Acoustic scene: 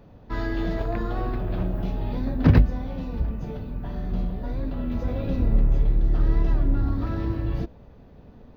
car